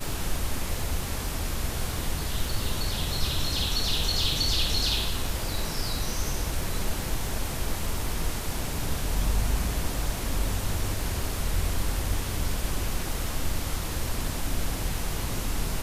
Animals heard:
Black-throated Blue Warbler, Ovenbird